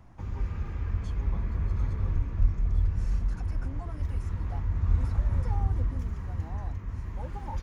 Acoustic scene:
car